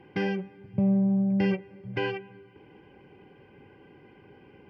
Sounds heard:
electric guitar, guitar, plucked string instrument, musical instrument, music